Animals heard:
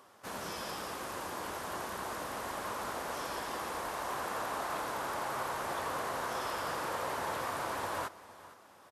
Gray Catbird